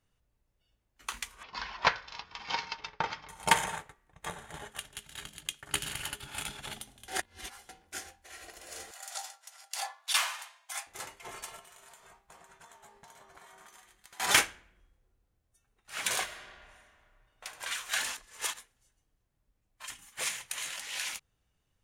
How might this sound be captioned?
sheet metal pieces drag on workshop floor various1
drag, floor, metal, pieces, sheet, various, workshop